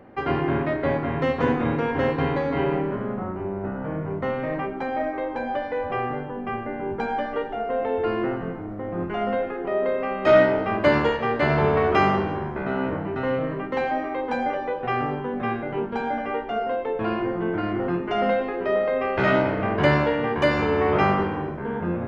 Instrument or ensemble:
solo piano